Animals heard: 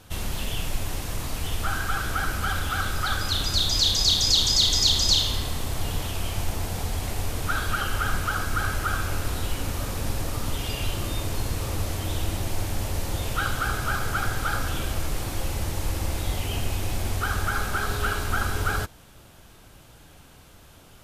American Crow, Hermit Thrush, Ovenbird, Red-eyed Vireo